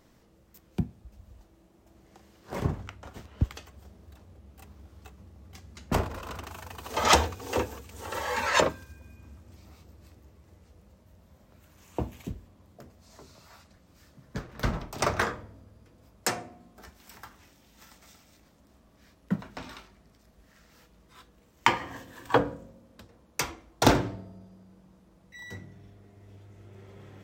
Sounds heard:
cutlery dishes, door open close, light switch, microwave